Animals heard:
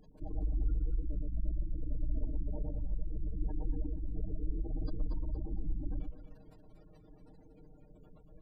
Alder Flycatcher